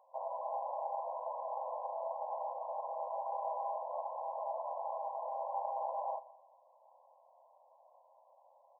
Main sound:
fan